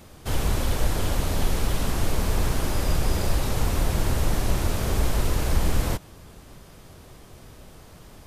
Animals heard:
Black-throated Green Warbler, Ovenbird